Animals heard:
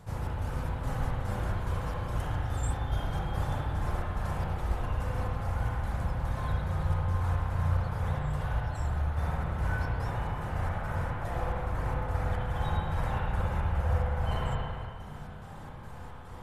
American Goldfinch, Black-capped Chickadee, Purple Finch, White-throated Sparrow